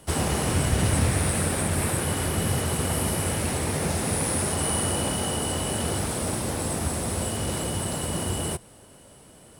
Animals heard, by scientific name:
Oecanthus allardi